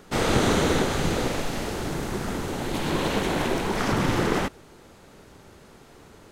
Waves breaking on a sandy beach, at medium distance. Recorded on Barra del Rompido Beach (Huelva province, S Spain) using Primo EM172 capsules inside widscreens, FEL Microphone Amplifier BMA2, PCM-M10 recorder.
beach, field-recording, Spain, splash, surf, water, waves